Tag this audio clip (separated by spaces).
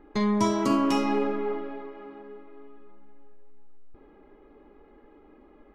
public bus announcement railway busses station airports railroad airport jingle sound transport transportation stations train trains